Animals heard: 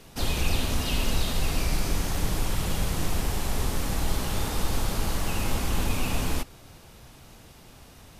American Robin, Black-capped Chickadee, Ovenbird